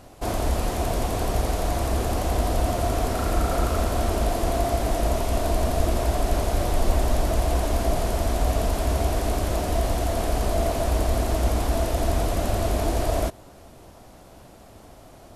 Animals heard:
Downy Woodpecker